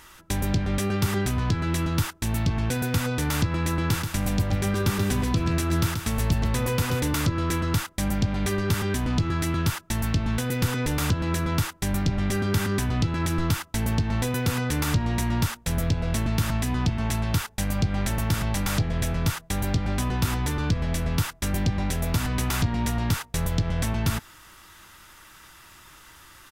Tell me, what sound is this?
ElectroHouse Cheesy
Electrohouse track. Bit cheesy.
cheesy, bassline, electro-house, electro, bass, electrohouse, house, loop, electronic, synthline, beat, synth, drums